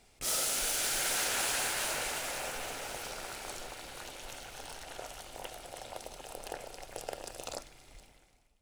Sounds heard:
boiling, liquid